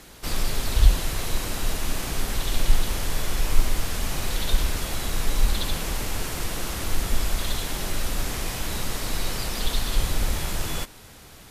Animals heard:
Mountain Chickadee, Western Tanager, Yellow-rumped Warbler